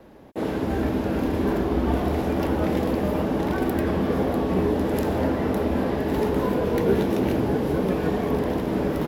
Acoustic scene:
crowded indoor